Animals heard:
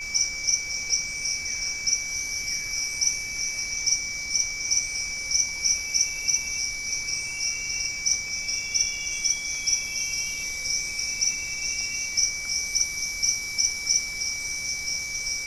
Amazonian Grosbeak, Black-faced Antthrush, Buff-breasted Wren, Buff-throated Woodcreeper, Thrush-like Wren